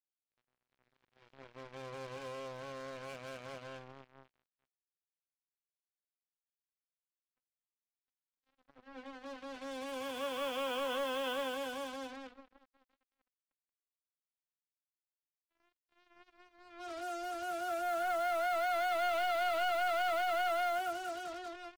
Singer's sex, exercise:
male, long tones